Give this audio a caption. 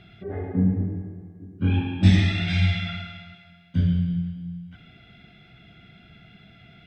What is wrong with these kittens??! o_o
Don't mess with them, I think they're from hell.
This used to be a guitar once. I love my Pod x3.